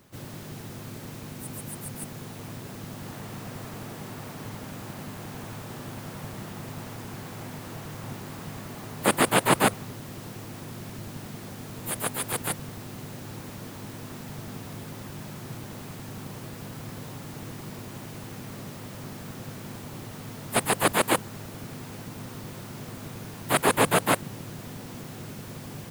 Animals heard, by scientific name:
Phyllomimus inversus